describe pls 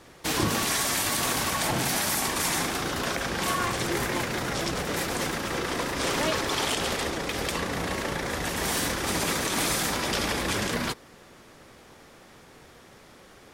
Asda car park
Short sound of the car park at Asda, there's cars driving past, trolleys being wheeled over cobbled paths (big thump noise) and other noises.